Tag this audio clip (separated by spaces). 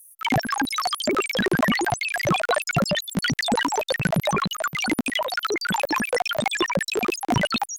AI Artificial Artificial-Intelligence Computer-Tech Dehumanization Droid Film Filmmaker Foley Frontier Hal-2001-Odyssey Hi-Tech Low-Tech New-World-Order Power-Rangers R2D2 Robot Science-Fiction Star-Trek Star-Wars Tech Technology calculate computer space